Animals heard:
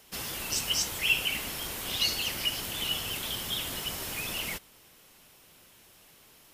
Common Bulbul, Tawny-flanked Prinia